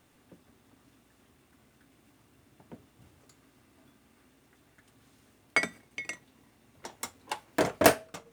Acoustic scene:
kitchen